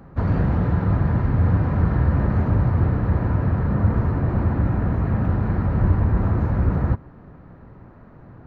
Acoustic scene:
car